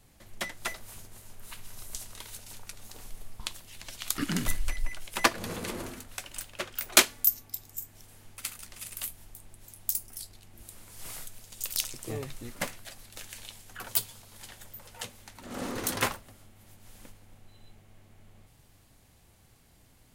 atmo small market
Atmo in small market.
Recorded on ZOOM H4N
small, sound, market, asian